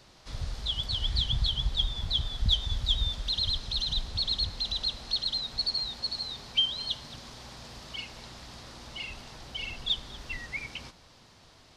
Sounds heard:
bird vocalization and bird call and bird song, bird, wild animals, animal